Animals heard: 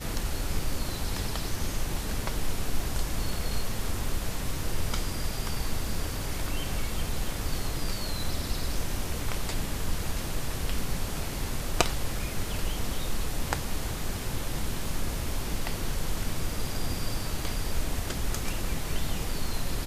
Black-throated Blue Warbler, Black-throated Green Warbler, Dark-eyed Junco, Swainson's Thrush